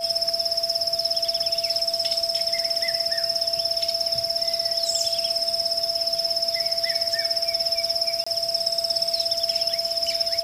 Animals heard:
Red-chested Cuckoo